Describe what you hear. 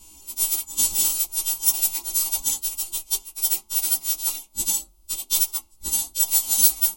Typing on Typewriter
Recorded in quiet basement, on zoom h6